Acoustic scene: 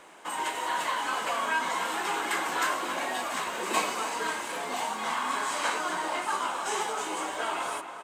restaurant